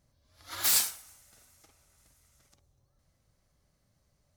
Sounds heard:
fireworks, explosion